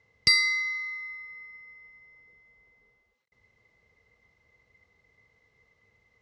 Triangle hard open sound
idiophone, percussion